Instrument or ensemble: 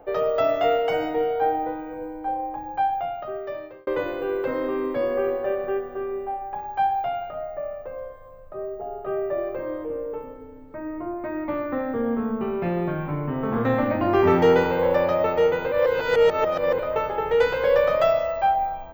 solo piano